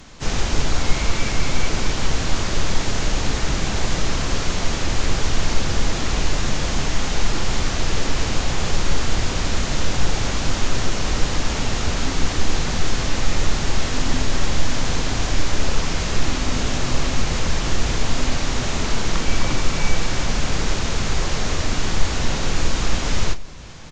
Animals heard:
Black-throated Green Warbler, Mourning Dove